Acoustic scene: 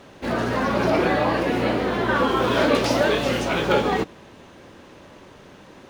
crowded indoor